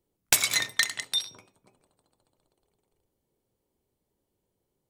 Breaking some old ugly plates and mugs on the floor.
Recorded with Zoom F4 and Sennheiser shotgun mic in a studio.
plate, destroy, crack, shatter, smash, break, breaking, glass